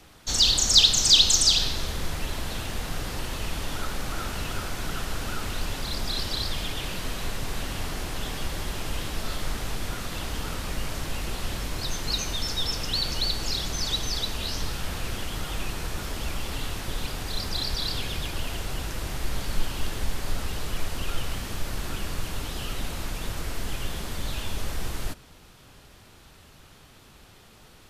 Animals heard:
American Crow, Indigo Bunting, Mourning Warbler, Ovenbird, Red-eyed Vireo